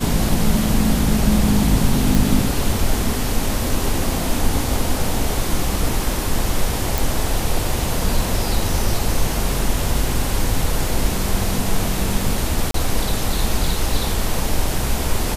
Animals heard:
Black-throated Blue Warbler, Ovenbird